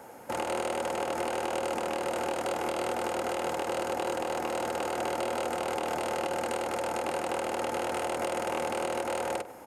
Tape Recorder loop
This sounds were recorded using a Zoom H1 and a Rode Videomic, which were recording the mechanics of an old tape recorder.